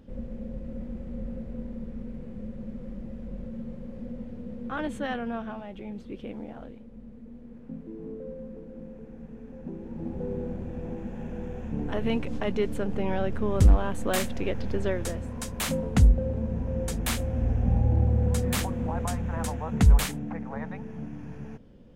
Solar fi musically is a derivation of hip hop lofi. Solar fi proposes the introduction of positive elements towards tomorrow or the near future in the lofi. It uses sounds borrowed from space music, from IDM, also considering Celtic melodies or from folklore instruments in general, to which to apply slow beats typical of lofi. These tracks are framed by recordings extracted from videos of live moments in contact with nature, extreme feats and explorations of wild worlds, usually made with action cameras